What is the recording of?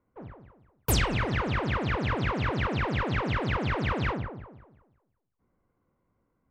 SCI FI GUN
I created sound in Synth1/EQ. Tell me in comments, where used my sound (Please)
animation, blaster, game, gun, movies, sciencefiction, scifi, soundeffects, soundtv, tvseries, videogame